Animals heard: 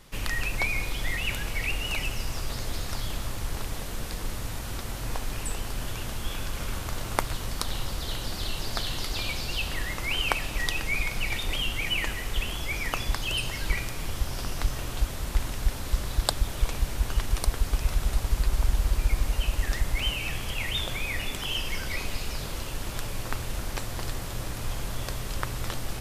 Black-throated Blue Warbler, Chestnut-sided Warbler, Ovenbird, Rose-breasted Grosbeak, Ruffed Grouse, Scarlet Tanager